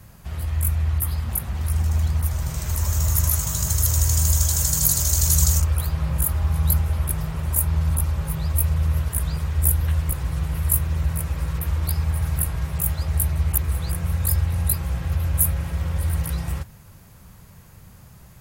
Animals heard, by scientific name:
Chorthippus biguttulus